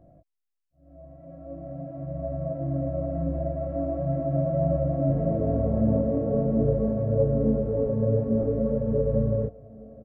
Depressive atmosphere
A short song that I made using Cubase and some plugins.
atmosphere, Depressive, melody